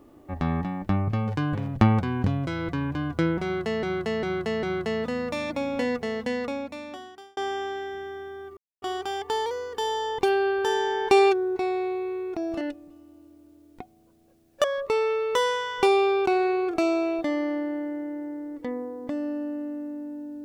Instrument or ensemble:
acoustic guitar